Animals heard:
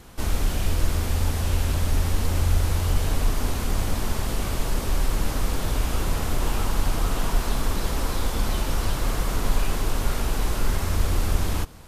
Ovenbird